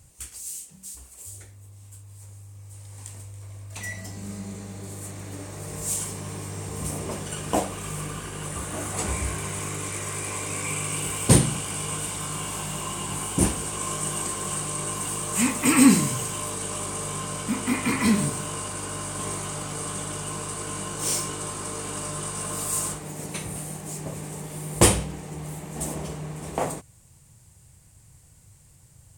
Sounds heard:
coffee machine, footsteps, microwave, wardrobe drawer open close